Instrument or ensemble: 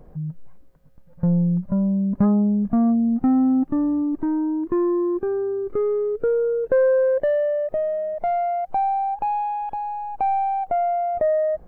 electric guitar